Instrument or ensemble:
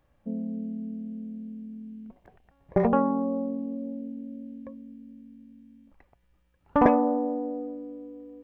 electric guitar